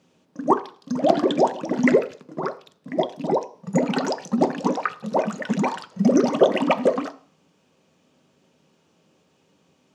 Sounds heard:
gurgling, water